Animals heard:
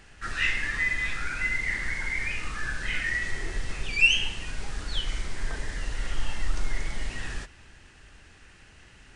Red-billed Leiothrix